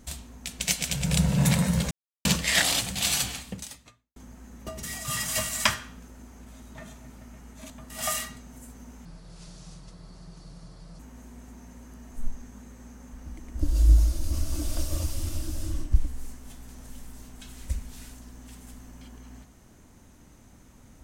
pots and pans / drawers
Pots and pans being slid across hardwood floor as well as wooden drawers opening and closing. just some various sound effects made for a stop-motion.
closing, drawers, opening, pans, pots, scraping, shuffle, sliding, sound-effects, wood